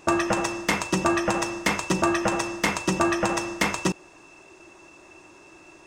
tascam dr05 + softwares 123 bpm
beats, drumloop, drum, breakbeat, beat, loop, experimental, idm, drums